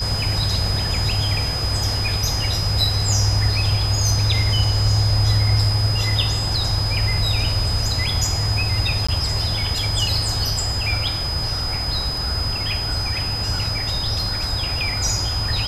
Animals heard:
Gray Catbird